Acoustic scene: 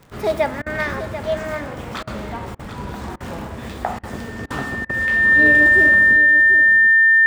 subway station